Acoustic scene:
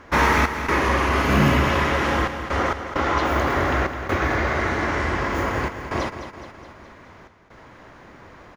street